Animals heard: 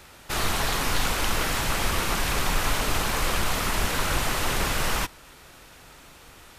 Black-throated Green Warbler, Ovenbird